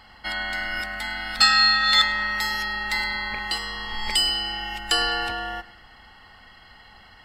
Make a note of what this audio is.
Construction steel bars
Playing on galvanized steel supports for building small houses. Happened to touch one such in a shop for building small houses. Was surprised how nice sounds these raw steels had. Bought some of them, made a rig for holding them, and followed up with doing recordings of the crispy sounds. There are lots of metal stuff in the house building business, which produce harmonic vibrations.